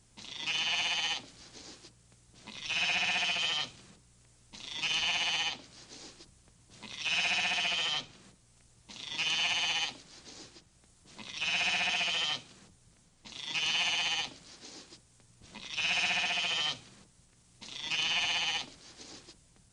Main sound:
sheep or goat bleat